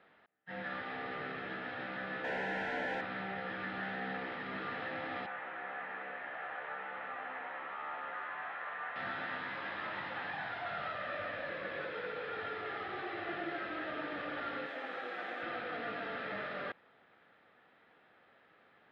made with Line6 POD with a lot of reverb and other added filters and distortion
distortion, scratchy, spacious